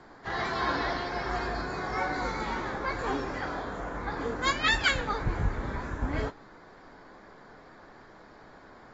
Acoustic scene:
park